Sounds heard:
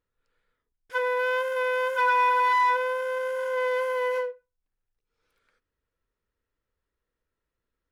wind instrument and woodwind instrument, musical instrument, music